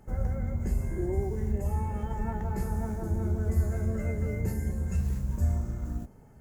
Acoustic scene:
car